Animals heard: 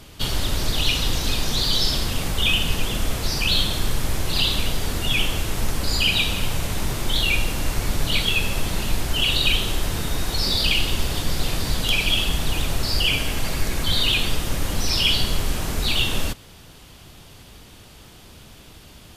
Ovenbird, Red-eyed Vireo, White-throated Sparrow